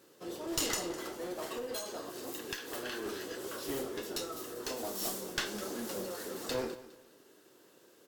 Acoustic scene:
restaurant